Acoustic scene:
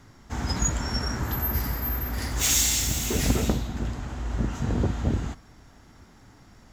street